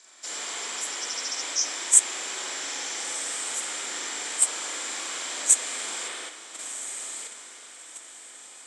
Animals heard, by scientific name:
Pholidoptera griseoaptera